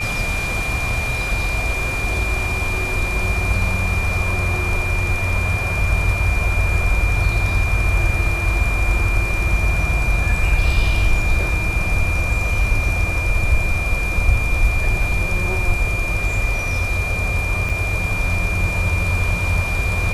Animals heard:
Red-winged Blackbird, unidentified bird